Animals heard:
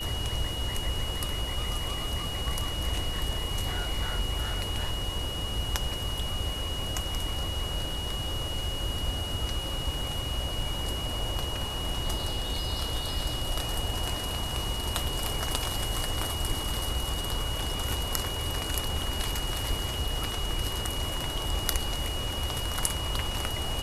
Blue Jay, Common Yellowthroat